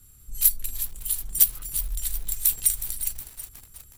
campanilla puerta
little bell on the door to anounce a new customer
door, bell, ding